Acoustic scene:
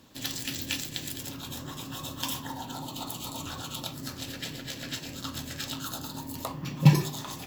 restroom